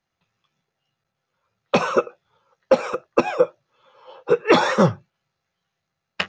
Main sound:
cough